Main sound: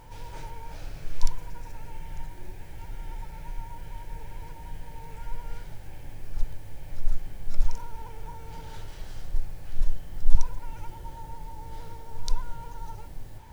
mosquito